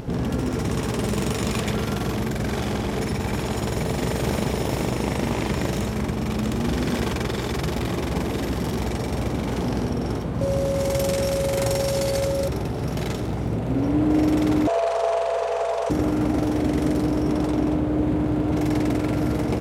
air hammer half close
roadworks taken from half close.